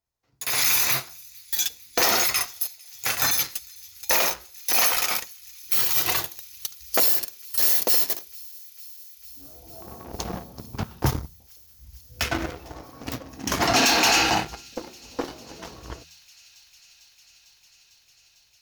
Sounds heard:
cutlery dishes, phone ringing, wardrobe drawer open close